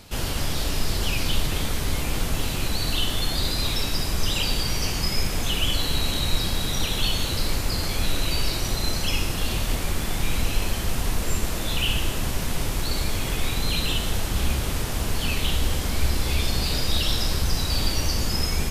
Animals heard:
Eastern Wood pewee, Ovenbird, Red-eyed Vireo, Tufted Titmouse, Winter Wren